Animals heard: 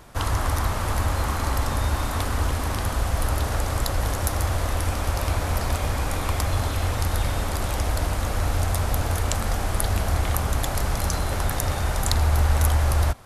Black-capped Chickadee